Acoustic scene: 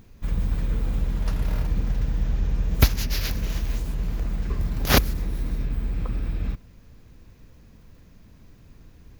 bus